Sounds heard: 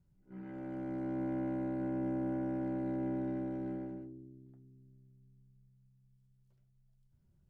bowed string instrument, musical instrument, music